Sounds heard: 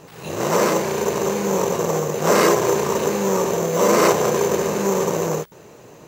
engine